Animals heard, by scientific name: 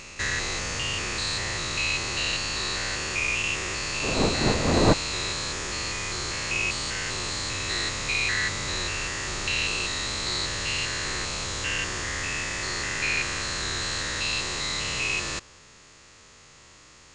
Boana bischoffi, Boana leptolineata, Physalaemus cuvieri, Sphaenorhynchus surdus